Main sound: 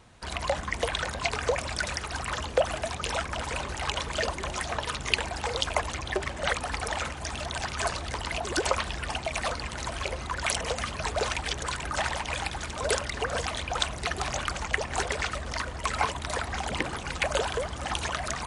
rain